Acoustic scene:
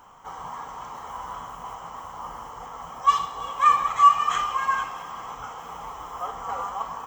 park